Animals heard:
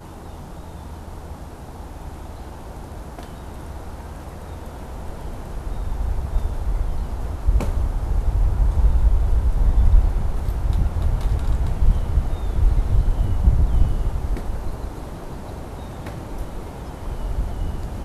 Blue Jay, Red-winged Blackbird